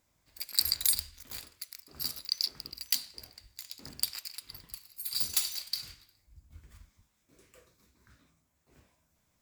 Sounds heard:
footsteps, keychain